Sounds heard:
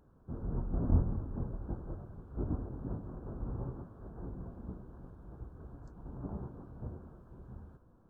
thunder, thunderstorm